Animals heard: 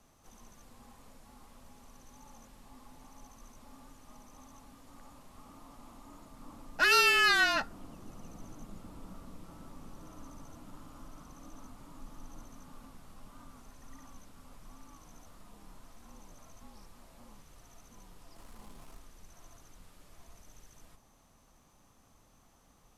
Egyptian Goose, Hadada Ibis